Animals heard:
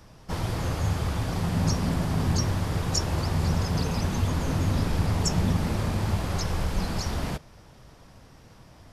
Rufous-capped Warbler